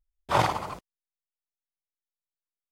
Horse(snort) 3
horse, snort